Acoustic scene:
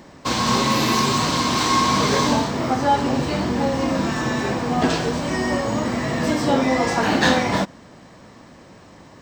cafe